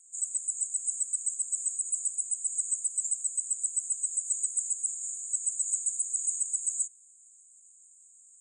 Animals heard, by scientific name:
Allonemobius tinnulus